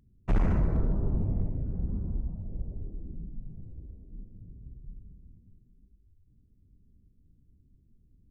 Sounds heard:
explosion